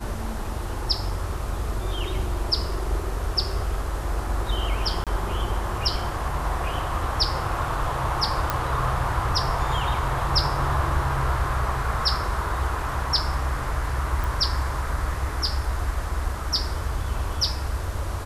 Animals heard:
Eastern Phoebe, Great Crested Flycatcher, Yellow-throated Vireo